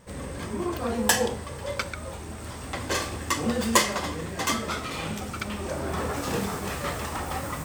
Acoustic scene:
restaurant